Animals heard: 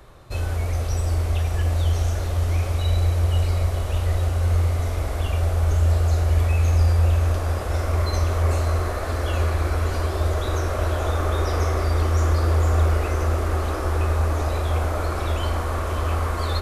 Gray Catbird